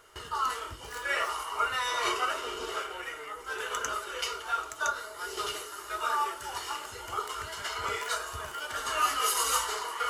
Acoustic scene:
crowded indoor